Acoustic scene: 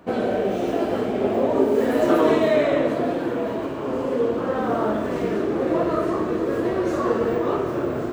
subway station